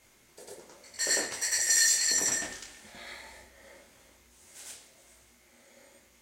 Wood crush
I made this sound to talk about some weird sounds made of wood. It´s just me twisting a wooden basket.
Dunno if it´ll help anyone xD
wood, horror, screech, crush, mistery, chair